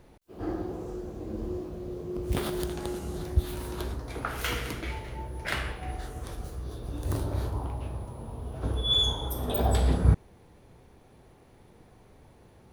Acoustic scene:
elevator